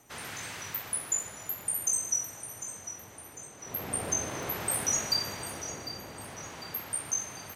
Wind Chimes and Waves
this is 1 sound generated using Sylenth Vst. osc 1 is doing the sea / wave sounds and osc 2 is doing the wind chimes.
was pretty hard to make the chimes sound random but think it sounds pretty good.
this is used in a track called the wind in my hair. still waiting for the vocals :)
beach, chimes, coast, ocean, sand, sea, seaside, shore, water, waves, wind